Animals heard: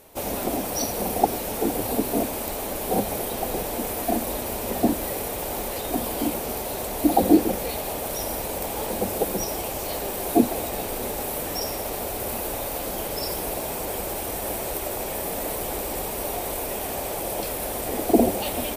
Cinnamon-chested Bee-eater